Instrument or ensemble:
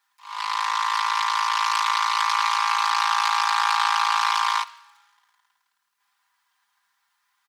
accordion